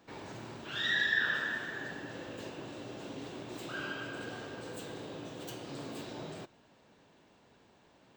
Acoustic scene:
subway station